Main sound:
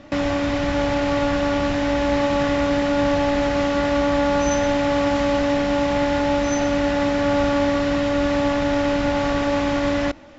fan